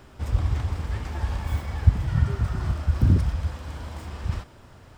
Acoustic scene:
residential area